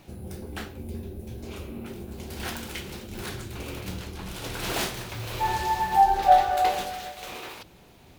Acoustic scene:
elevator